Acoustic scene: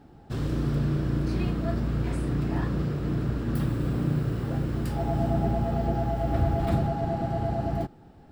subway